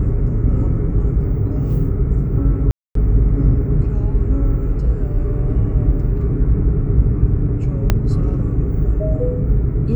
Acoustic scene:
car